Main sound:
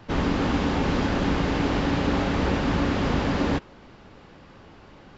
pump